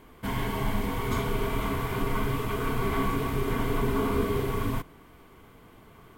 Japanese toilet1
Japan, Japanese, bathroom, electric, flush, flushing, toilet, toilet-flush, water, wc